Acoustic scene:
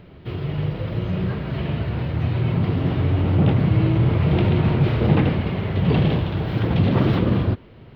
bus